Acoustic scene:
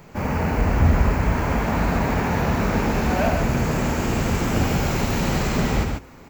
street